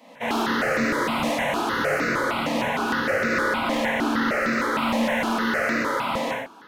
Subway Train Arriving - Pyeongchon Station, Seoul, South Korea
A binaural recording of the subway train arriving at Pyeongchon station in Seoul, South Korea. Like most stations in Seoul, it is underground and very reverberant. There is a sharp electronic bell and announcement over the loudspeaker before the train arrives.
transportation, korea, subway, binaural, seoul